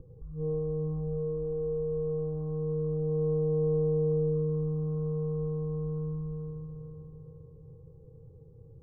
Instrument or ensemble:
clarinet in bb